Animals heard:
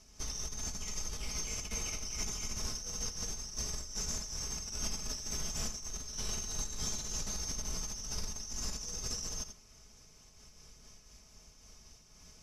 Black-throated Antbird, White-winged Becard, unidentified bird